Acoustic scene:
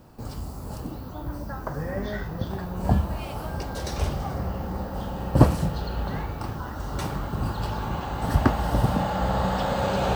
residential area